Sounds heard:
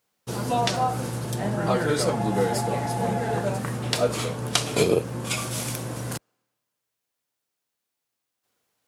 burping and eructation